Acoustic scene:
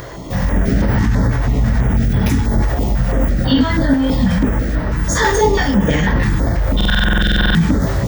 bus